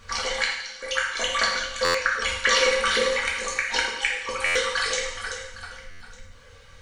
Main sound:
drip